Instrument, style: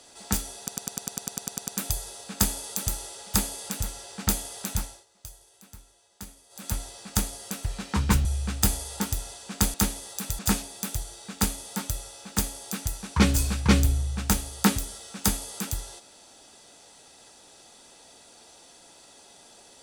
drum kit, rock